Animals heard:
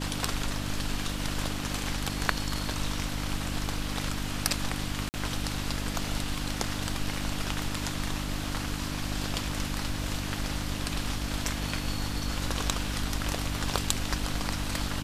Black-throated Green Warbler